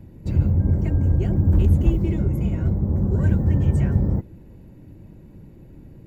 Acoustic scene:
car